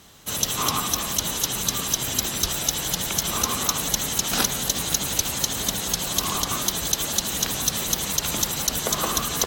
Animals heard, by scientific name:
Chorthippus apricarius